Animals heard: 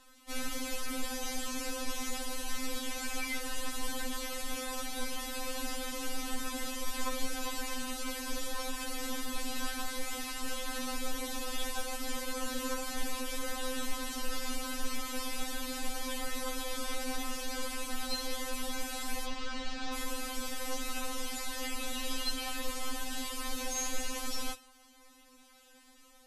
Yellow-crowned Euphonia